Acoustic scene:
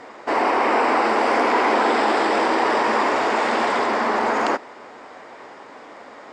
street